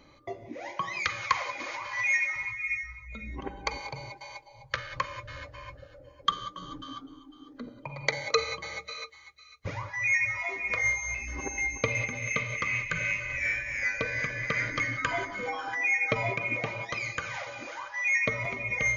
kalimba home made with some delay
instrument, ambient, kalimba, home, delay, made